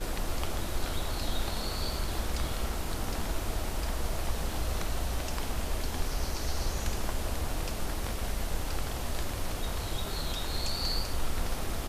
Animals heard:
Black-throated Blue Warbler